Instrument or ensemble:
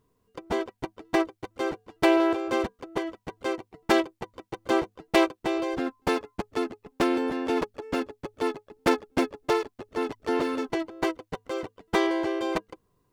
acoustic guitar